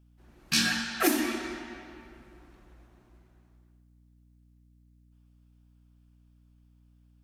Fatal Fart
Real farts with some natural reverb. Recorded with a fucked up iPhone 7 in a disgusting screwed up pub. As always I was dead drunk and farted away on the lovely toilets there.
pub, fart, fun, ambient, human, flatulation, drunk, stink, beer, male, wow, disgusting, reverb, voice